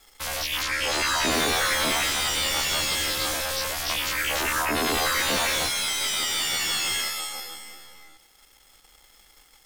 ELECTRONIC BLEND HI PITCH
This is a blend of sounds of electric static space like or erie for sci fi space
buzz, electronic, electronics, erie, fi, sci, space, static